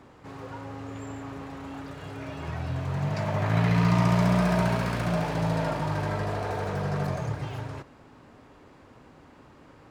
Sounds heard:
accelerating and revving and vroom, truck, motor vehicle (road), vehicle, engine